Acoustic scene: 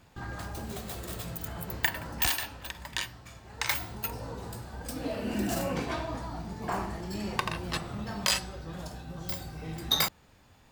restaurant